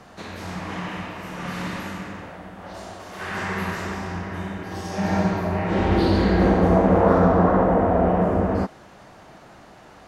A stylised prison soundscape I made for a stage play